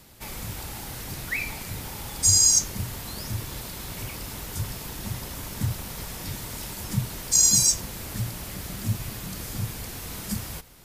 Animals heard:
Gray-backed Camaroptera